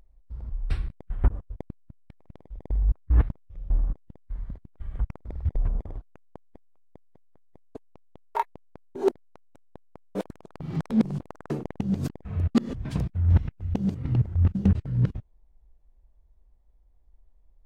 granulated beat ran through rhythm machine